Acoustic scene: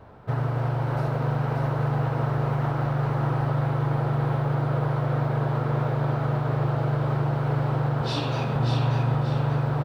elevator